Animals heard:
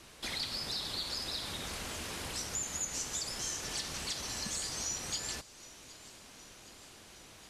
Red-faced Crombec